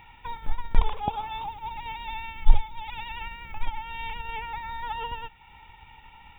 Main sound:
mosquito